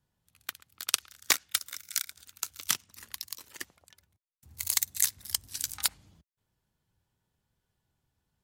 SFX wood crack small
SFX, wood, crack, destroy, burst
break, burst, crack, destroy, SFX, wood